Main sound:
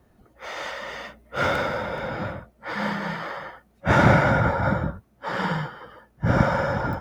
sigh